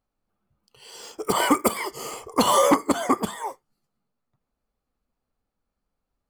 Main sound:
cough